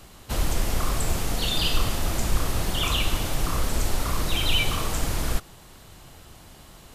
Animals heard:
Red-eyed Vireo, Unknown Mammal